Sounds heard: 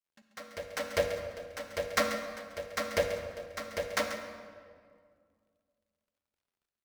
clock, mechanisms